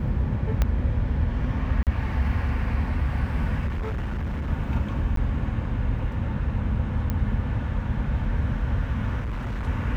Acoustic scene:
car